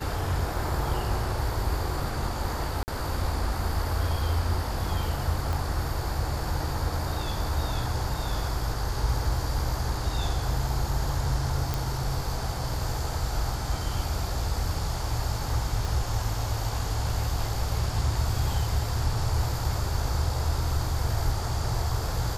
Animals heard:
Blue Jay